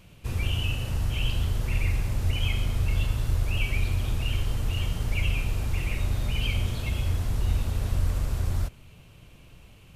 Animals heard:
American Robin